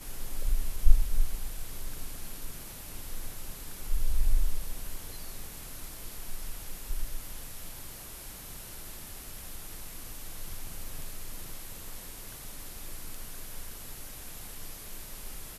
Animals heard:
Hawaii Amakihi